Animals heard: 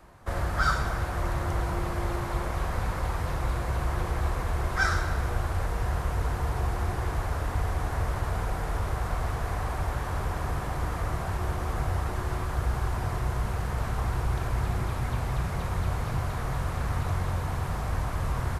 American Crow